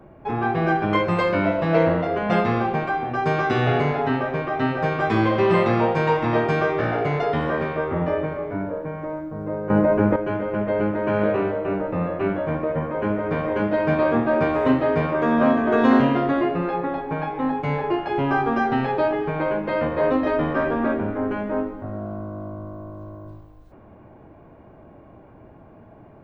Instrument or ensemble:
solo piano